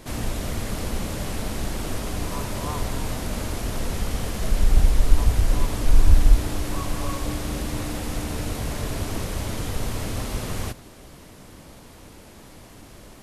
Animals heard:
Canada Goose